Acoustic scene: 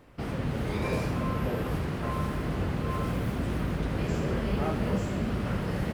subway station